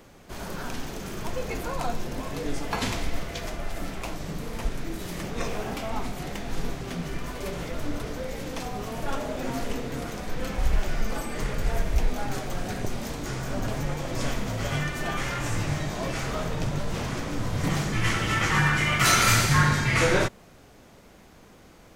bike walking entering bar
Walking down a small street at night and entering a bar